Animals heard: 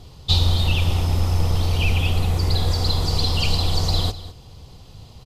Ovenbird, Red-eyed Vireo